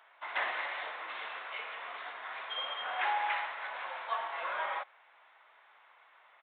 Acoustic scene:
cafe